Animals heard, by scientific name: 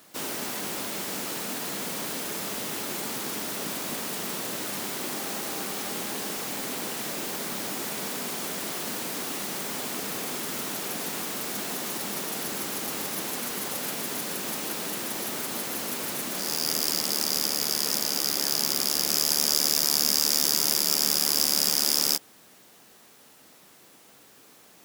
Stenobothrus rubicundulus